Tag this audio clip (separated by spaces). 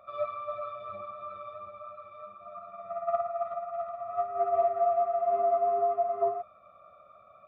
dilation effect experimental high-pitched sci-fi sfx sound spacey sweetener time trippy